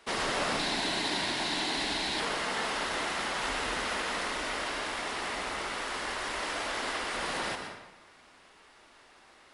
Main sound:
waves